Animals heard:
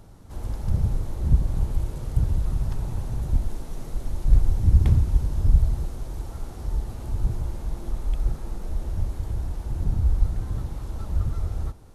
Canada Goose